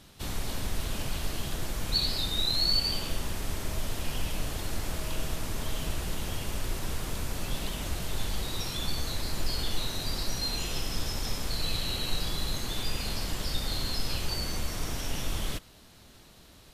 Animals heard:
Eastern Wood pewee, Red-eyed Vireo, Winter Wren